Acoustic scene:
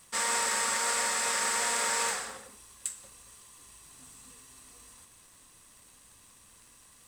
kitchen